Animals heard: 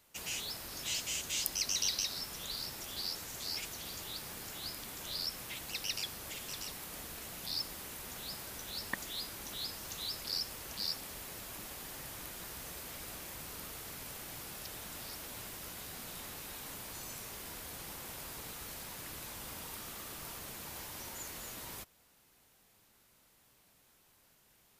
Rattling Cisticola